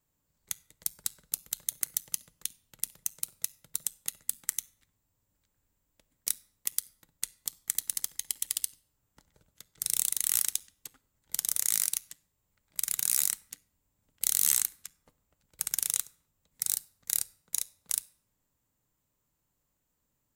Small Mechanism, Switch, Stretch,Manual Servo, Plastic Ratchet.